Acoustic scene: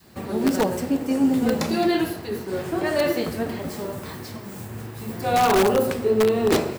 cafe